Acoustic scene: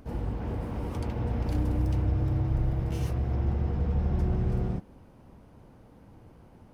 car